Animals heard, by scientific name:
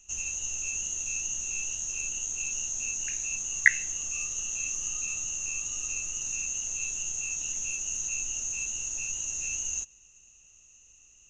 Leptodactylus podicipinus, Pithecopus azureus